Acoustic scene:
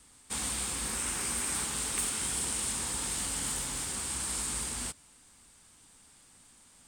street